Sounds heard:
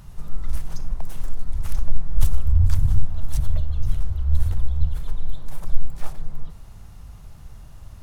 walk and footsteps